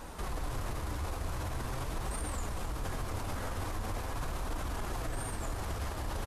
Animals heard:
unidentified bird